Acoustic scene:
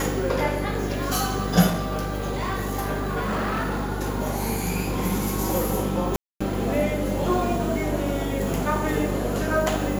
cafe